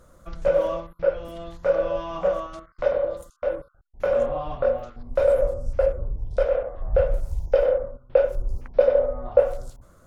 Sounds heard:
singing, human voice